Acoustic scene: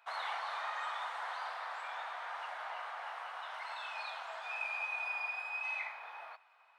street